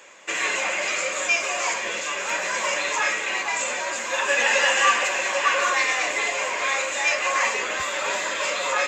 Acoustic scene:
crowded indoor